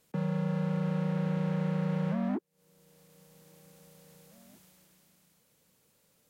analog tape test tone from cassette 1995
While going though old tapes, I found this little gem. Very interesting test tone on tape.